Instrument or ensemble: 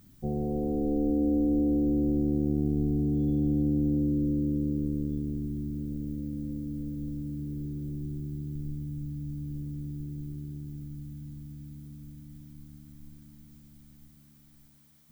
folk harp